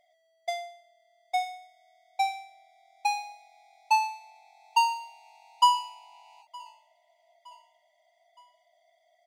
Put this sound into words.
20 ASCEND 8VA
20, 3, 8va, alert, ascend, cell, cell-phone, free, jordan, mills, mojo-mills, mojomills, mono, phone, ring, ring-alert, ring-tone, tone